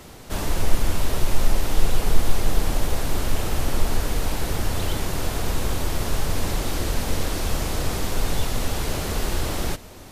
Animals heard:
Red-eyed Vireo